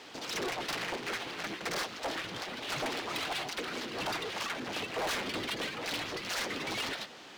this is another experimental sound attempt to simulate an imaginary sound world heard by microscopic objects (particles) as they get carried away by the intensity of the wind. the sound source used here are edited sections from several field recording sessions, which took place in an underground construction area in the netherlands. the original recording was chopped into short 1sec-10sec fragments, re-arranged and processed with various filters and custom effects. i tried to tune the envelopes of each of the sound fragments and put them together in such way that will hopefully give them the characteristics of the wind and air stream. i also used amplitude and phase inversion techniques for that purpose.
recorded using C1000 condenser mic and Sony MZ-N505 minidisc. additional editing, EQ tunings and stereo panning were done in Peak. effects processing in PD.
air, field-recording, processed, sound-design, wind